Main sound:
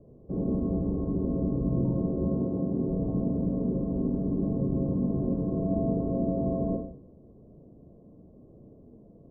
pump